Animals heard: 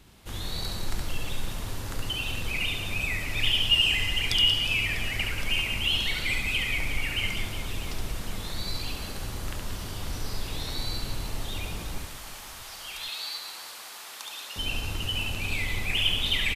Common Yellowthroat, Hermit Thrush, Red-eyed Vireo, Rose-breasted Grosbeak